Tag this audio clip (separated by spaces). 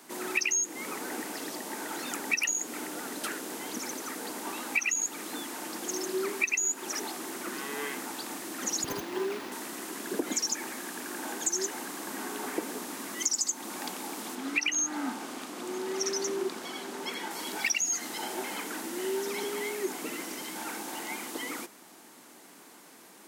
birds field-recording marsh nature stilts warblers